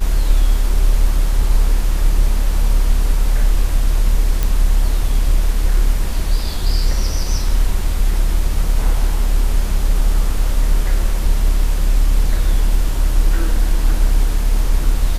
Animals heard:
Northern Parula, Red-winged Blackbird